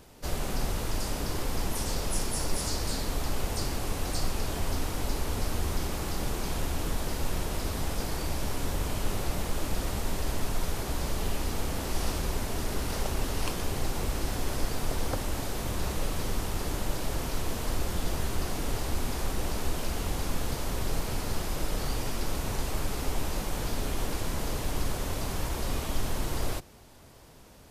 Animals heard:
Black-throated Green Warbler, Eastern Chipmunk